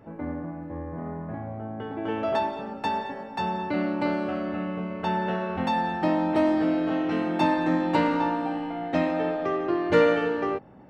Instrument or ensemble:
solo piano